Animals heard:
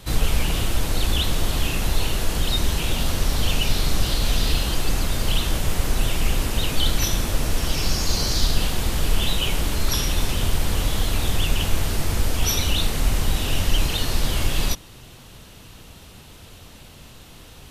Chestnut-sided Warbler, Hairy Woodpecker, Ovenbird, Red-eyed Vireo